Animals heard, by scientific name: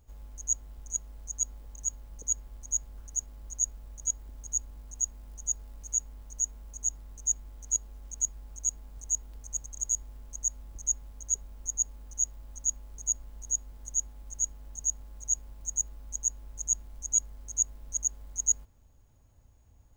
Zvenella geniculata